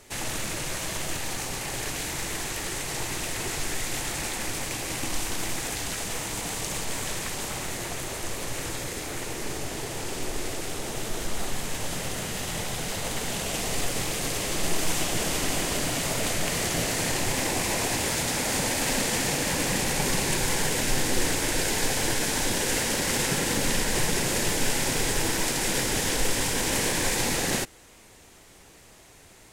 many fountains
We cross a long, narrow grassy strip and enter the main fountain area of the gardens. I walk along a wall with water flowing over it and with carved stone lion heads protruding from it spouting water into a trough along its base. There are occasionally larger fountains at the top of the wall, and in the middle of the row I climb some steps to one of them.
Recorded using a MicroTrack with the included "T" stereo mic.
fountains, gardens, longwood, ambience